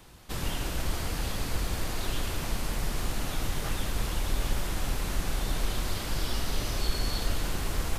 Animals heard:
Black-throated Green Warbler, Ovenbird, Pine Warbler, Red-eyed Vireo